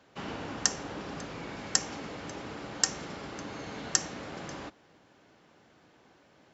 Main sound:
valve